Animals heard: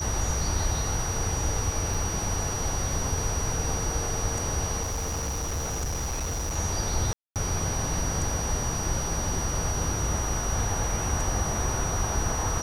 Black-capped Chickadee